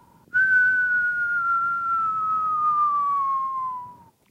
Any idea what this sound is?
A short high whistle